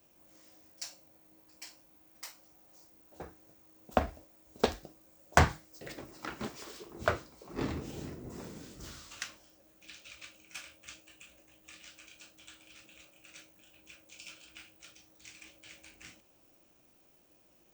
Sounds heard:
footsteps, keyboard typing, light switch